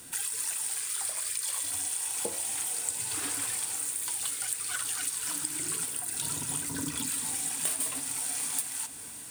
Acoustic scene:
kitchen